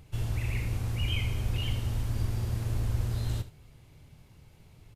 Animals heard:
American Robin, Red-eyed Vireo